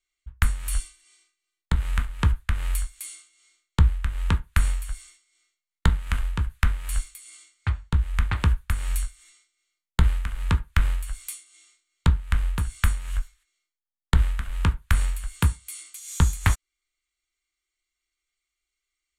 reverb short house beat 116bpm with-07
reverb short house beat 116bpm
dance, techno, electro, 116bpm, electronic, house, rave, club, trance, loop, beat